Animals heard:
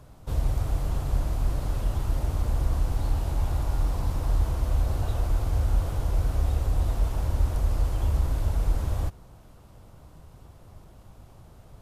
Red-eyed Vireo